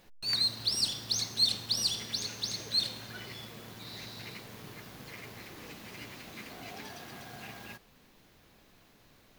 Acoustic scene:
park